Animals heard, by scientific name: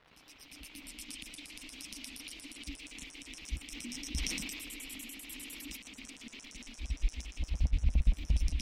Atrapsalta collina